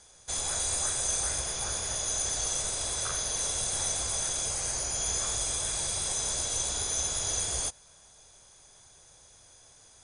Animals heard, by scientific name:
Leptodactylus notoaktites